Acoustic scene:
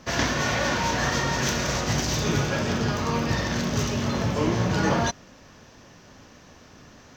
crowded indoor